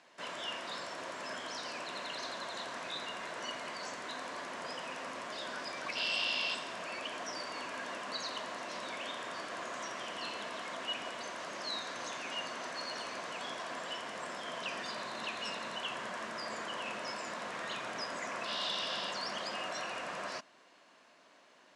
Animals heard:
Gray Catbird, Red-winged Blackbird